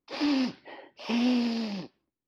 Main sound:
sniff